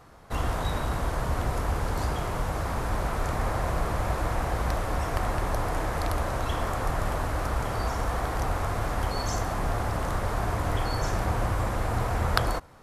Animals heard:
Gray Catbird